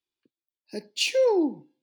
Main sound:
sneeze